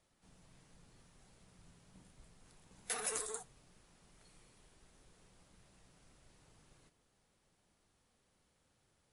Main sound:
insect buzz